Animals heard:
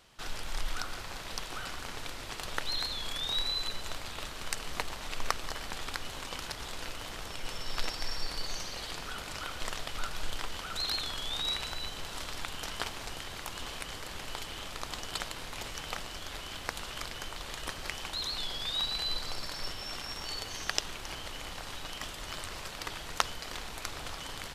American Crow, Black-throated Green Warbler, Eastern Wood pewee, Pine Warbler, Unknown